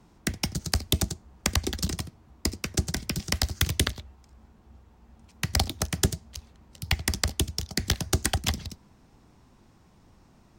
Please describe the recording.
The processing of typing an idea...
computer, keyboard, typing